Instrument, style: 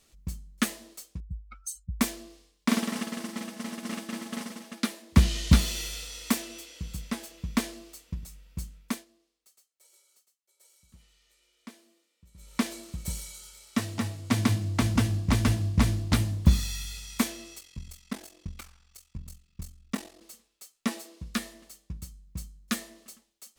drum kit, rock